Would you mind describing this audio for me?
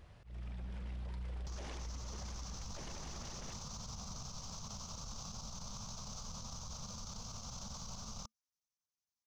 water combined
The sound of a babbling brook/ stream reinterpreted as a sonic splash of water, combined with the mellow ambiance of a lazy river.
babbling, water